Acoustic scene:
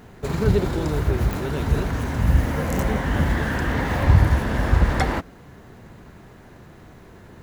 street